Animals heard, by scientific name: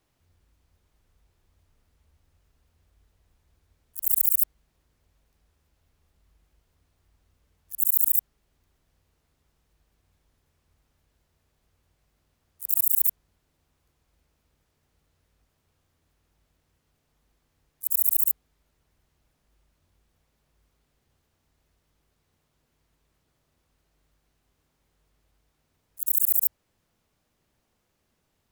Antaxius difformis